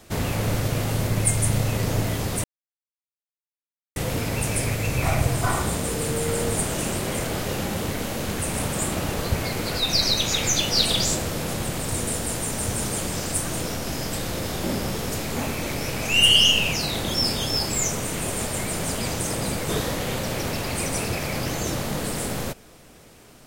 morning-birds short03
Recording taken in November 2011, at a inn in Ilha Grande, Rio de Janeiro, Brazil. Birds singing, recorded from the window of the room where I stayed, using a Zoom H4n portable recorder.
morning, field-recording, birds, bird, rio-de-janeiro, ilha-grande, brazil